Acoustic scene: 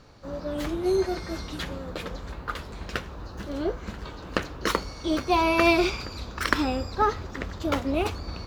park